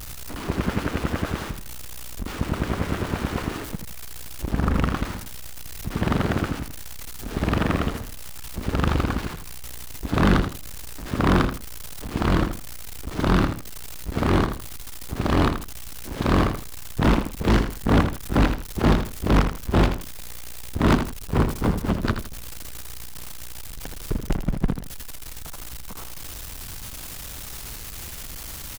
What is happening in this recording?
touching a pc keyboard
perception, ambient, contact-mic